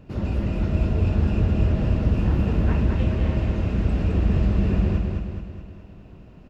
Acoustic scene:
subway